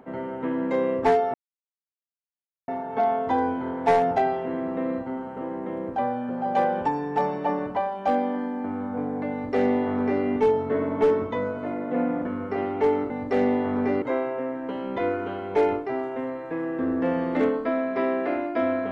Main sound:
piano